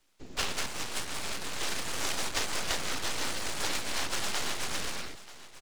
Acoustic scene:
restroom